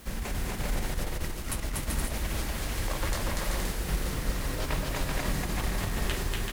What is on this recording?
Walking On Wood Floor
walking on a hardwood floor
floor, wooden, hardwood, walking